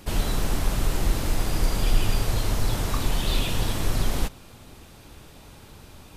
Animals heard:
Black-throated Green Warbler, Red-eyed Vireo, Unknown Mammal